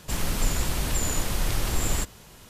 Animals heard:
Brown Creeper, Golden-crowned Kinglet